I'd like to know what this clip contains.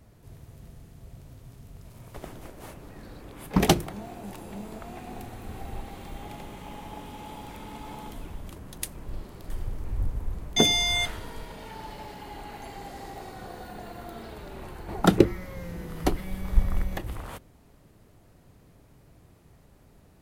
auto - takakontti - avaus ja sulkeminen sisalta ja ulkoa - car - back trunk - opening and closing interior and exterior electronic mechanism
Auton takakontin avaus sisältä ja ulkoa, paikka: Riihimaki - Suomi aika: talvi 2016 car backtrunk opening and closing inside and outside, place: Riihimaki - Finland Date: winter 2016
car, close, exterior, field-recording, interior, open, trunk